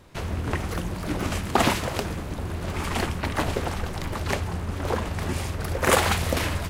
Parked Gondolas - Venice, Italy
Splashing sound of parked public gondolas on Grand Canal next to Punta della Dogana.
boat, field-recording, gondola, splash, venice, water